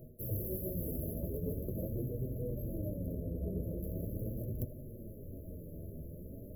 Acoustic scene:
bus